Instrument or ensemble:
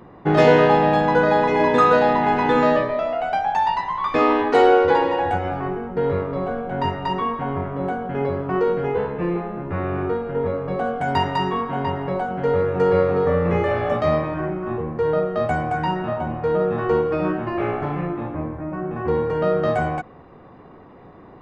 solo piano